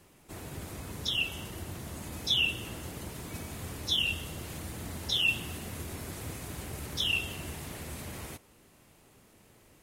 This Carolina Wren was braving a very cold, gusting cold front in early January. Recording made in a small midwestern town using my Zoom H4-N recorder and its own internal microphones set at a record volume of 80.
**Note that since there were some strong north winds, you will hear the wind/roar in the background, but this Wren just seemed oblivious to it.
Thryothorus-ludovicianus, field-recording, forest, woods, birdsong, nature